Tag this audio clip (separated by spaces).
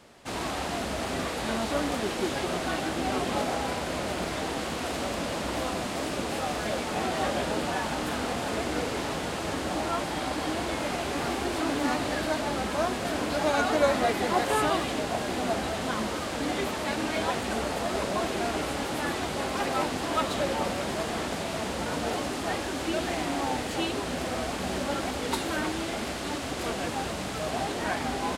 crowd people steps voices water field-recording Roma